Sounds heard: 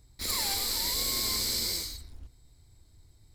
breathing, respiratory sounds